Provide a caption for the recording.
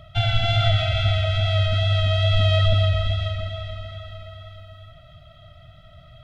This is a short spooky music loop perfect for a horror atmosphere.